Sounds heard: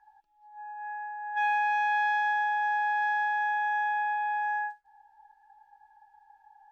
wind instrument and woodwind instrument, musical instrument, music